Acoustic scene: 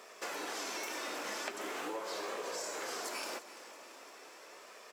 restaurant